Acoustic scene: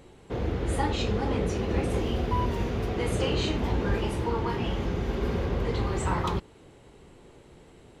subway